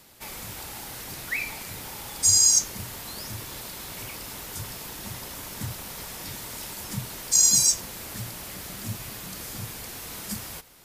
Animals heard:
Gray-backed Camaroptera